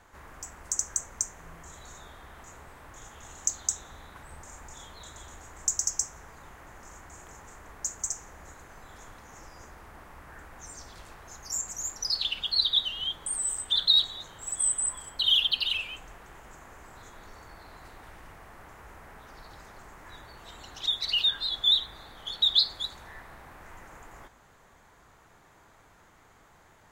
Just a short clip of a Robin making different noises and singing a little tune.
Recorded with 2 Sennheiser ME 64/K6 microphones, the beachtek DXA-10 preamplifier, a Sony Dat recorder TCD-D8 with the SBM device.
scotland, stereo, robin, birds, field-recording, bird